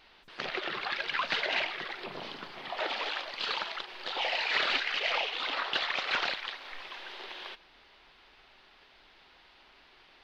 Recording of hand moving in water and plucking of ancient instrument, in 2011.
Recorded on mini-tape recorder